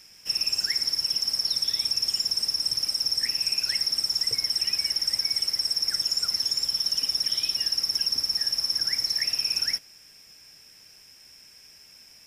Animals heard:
Slate-colored Boubou